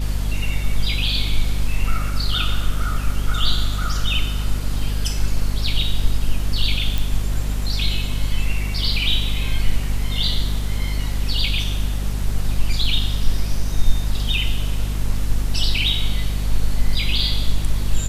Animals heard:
American Crow, American Robin, Black-capped Chickadee, Black-throated Blue Warbler, Blue Jay, Brown Creeper, Red-eyed Vireo, Rose-breasted Grosbeak, Scarlet Tanager